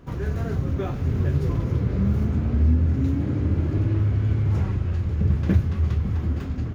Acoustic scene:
bus